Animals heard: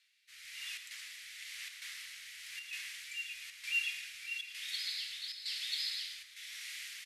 American Robin, Common Yellowthroat